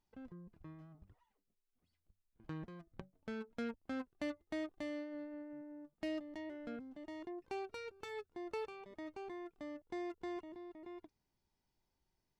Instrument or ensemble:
acoustic guitar